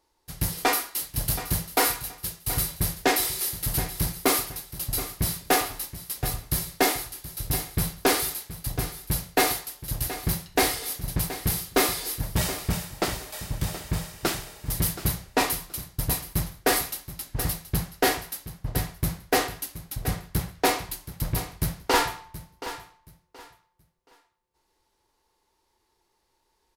HipHop kit - weird beat 11 - foreva small+big snare
A weird tweeked drum beat inspired by the song Foreva by The Robert Glasper Experiment, played on my hip hop drum kit:
18" Tamburo kick
12x7" Mapex snare
14x6" Gretsch snare (fat)
14" old Zildjian New Beat hi hats w tambourine on top
18"+20" rides on top of each other for trashy effect
21" Zildjian K Custom Special Dry Ride
14" Sabian Encore Crash
18" Zildjian A Custom EFX Crash
hihat, hop, hip, snare, drums, kit